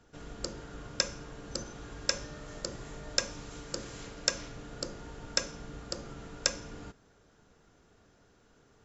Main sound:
valve